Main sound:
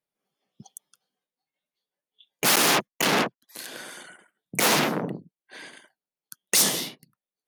sneeze